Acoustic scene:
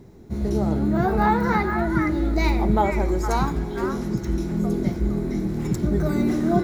restaurant